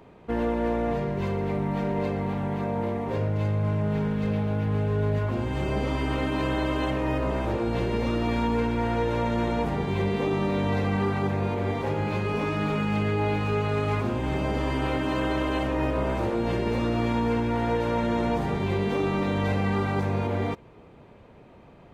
Emotional Uplifting Soundtrack - For Her
hans, violin, dramatic, zimmer, cinematic, sad, bass, orchestra, inception, movie, uplifting, emotional, soundtrack, romantic, film, strings, outro, orchestral, score